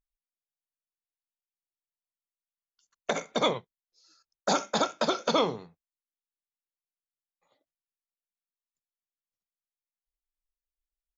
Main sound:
cough